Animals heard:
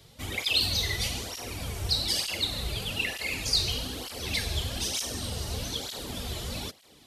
Gray Catbird, Ovenbird